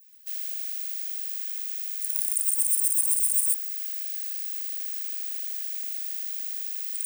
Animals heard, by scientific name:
Parnassiana gionica